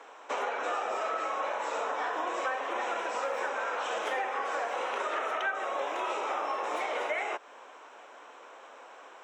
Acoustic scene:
cafe